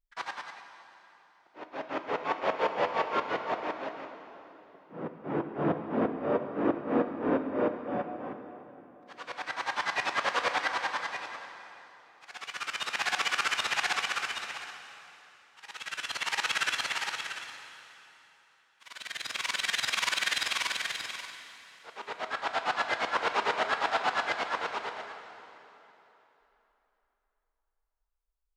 Transformation Morphing
Could be use in a transformation or morph.